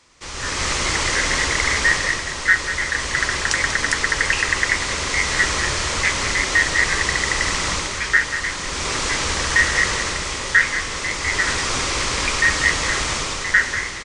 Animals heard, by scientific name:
Boana bischoffi, Sphaenorhynchus surdus